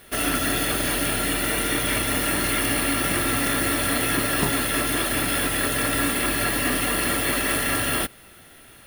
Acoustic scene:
kitchen